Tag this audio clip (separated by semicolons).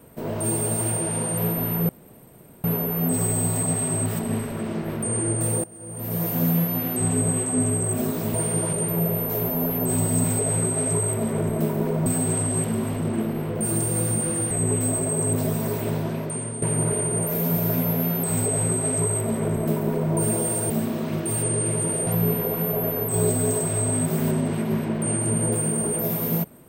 electricity; ambient; synth; analog; dreaming; doepfer; background; eurorackmodular; noise; drone; dream; synthesizer; electro; atmosphere; sound-design; minimal; synthesis; ambiance; self-modulation; com; electronic; buchla; glitch; dreadbox; experimental; dronemusic